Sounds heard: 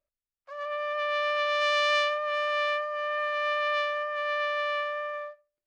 trumpet, brass instrument, musical instrument, music